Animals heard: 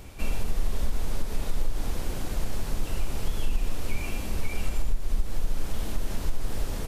American Robin, Hermit Thrush